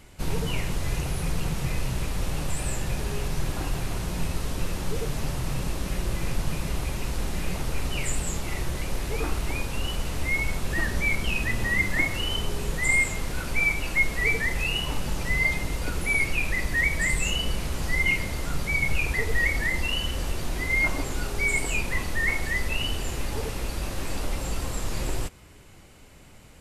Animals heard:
Andean Motmot, Yellow-backed Oriole